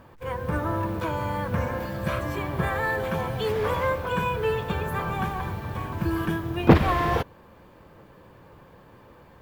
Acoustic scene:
car